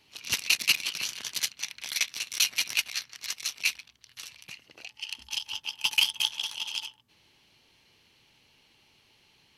Pill Bottle & Pills
Pill bottle opened, pills emptied, put back inside, and bottle closed.